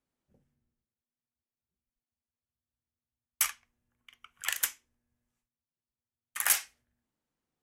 winchester 30-30 lever action EJECT
winchester lever action 30-30
eject rounds on floor